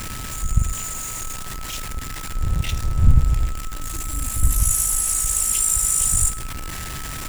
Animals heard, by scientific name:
Tettigonia cantans